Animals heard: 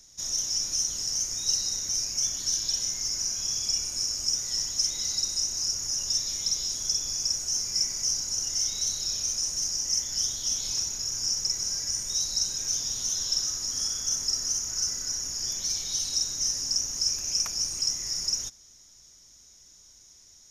Dusky-capped Greenlet, Fasciated Antshrike, Gray Antwren, Hauxwell's Thrush, Piratic Flycatcher, Undulated Tinamou